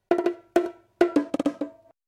JV bongo loops for ya 2!
Some natural room ambiance miking, some Lo-fi bongos, dynamic or condenser mics, all for your enjoyment and working pleasure.
bongo, congatronics, loops, samples, tribal, Unorthodox